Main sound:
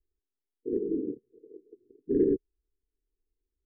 sigh